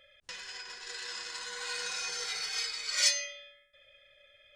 metal scrape03
Metal, Sharp, Sword